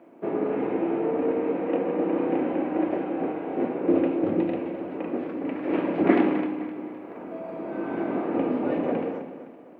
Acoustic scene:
bus